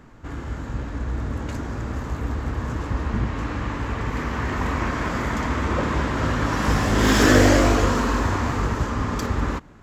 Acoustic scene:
street